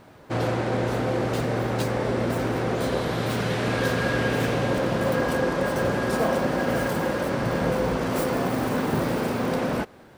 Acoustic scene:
subway station